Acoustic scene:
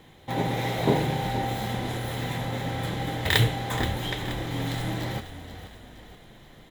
cafe